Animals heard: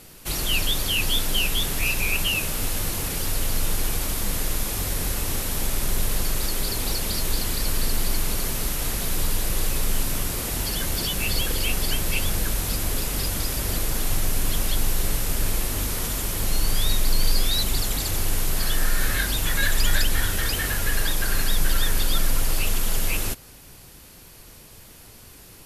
Erckel's Francolin, Hawaii Amakihi, Red-billed Leiothrix